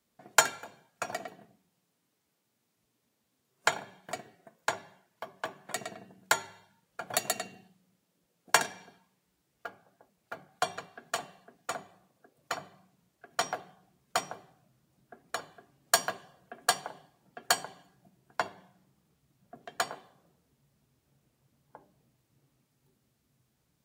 Metal pot, put down on stove top
putting a metal pot down on a stove top
metal, top, stove, kitchen, put, pan, cooking